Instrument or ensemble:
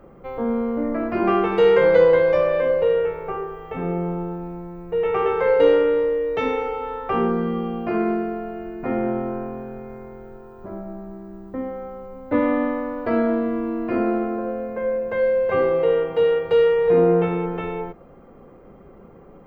solo piano